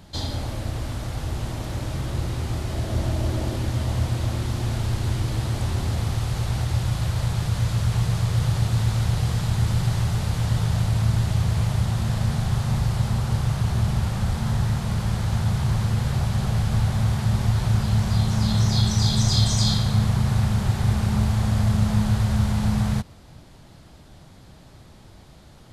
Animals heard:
Ovenbird